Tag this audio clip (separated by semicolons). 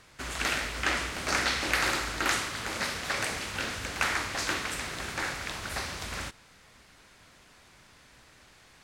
house; rain; thunder